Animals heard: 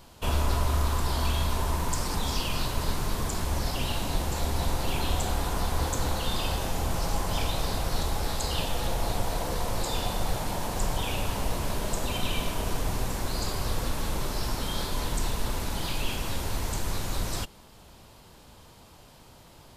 Red-eyed Vireo, Unknown Mammal